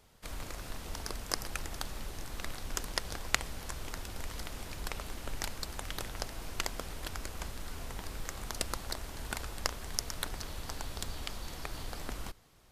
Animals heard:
Ovenbird